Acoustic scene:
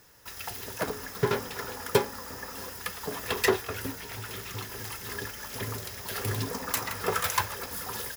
kitchen